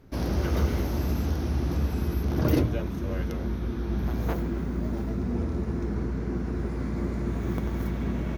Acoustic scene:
subway